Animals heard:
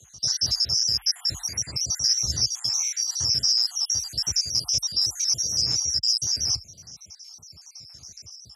Gray Antbird, Hauxwell's Thrush, Piratic Flycatcher, Screaming Piha